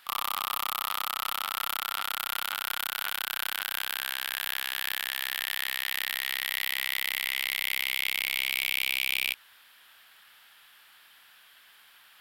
VIRAL FX 01 - C1 - SAW FILTER SWEEP plus REVERB BURST
Created with RGC Z3TA+ VSTi within Cubase 5. Noisy effect with very slow filter sweep followed by a heavily reverb noise burst. The name of the key played on the keyboard is going from C1 till C6 and is in the name of the file.
sci-fi, noise, effect, fx